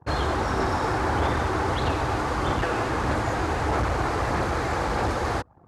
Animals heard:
unidentified bird